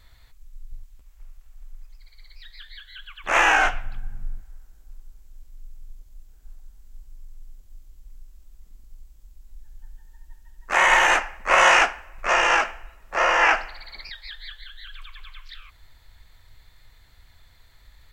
Varis raakkuu, vaakkuu / Crow, hooded crow cawing, chaffinch in the bg
Varis raakkuu voimakkaasti, taustalla peippo.
Paikka/Place: Suomi / Finland / Mikkeli / Anttola
Aika/Date: 19.05.1997
Field-Recording, Finnish-Broadcasting-Company, Finland, Birds, Lintu, Yle, Luonto, Nature, Bird, Linnut, Suomi, Soundfx, Tehosteet, Yleisradio